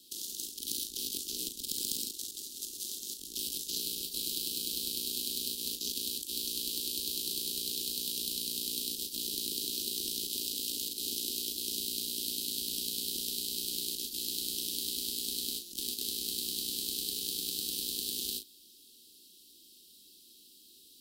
iPad startup and idle
recorded with induction coil
induction-coil, mic, emf